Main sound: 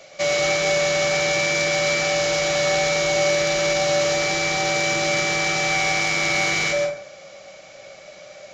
pump